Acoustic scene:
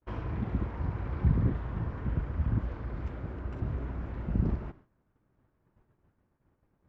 street